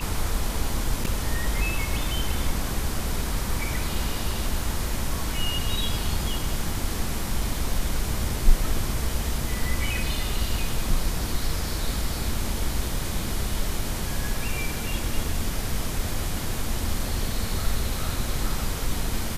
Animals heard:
Common Yellowthroat, Hermit Thrush, Red-winged Blackbird